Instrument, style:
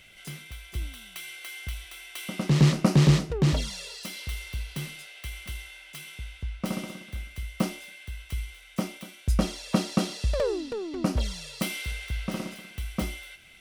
drum kit, latin